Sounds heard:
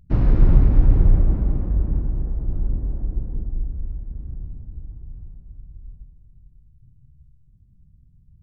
thunder, explosion, thunderstorm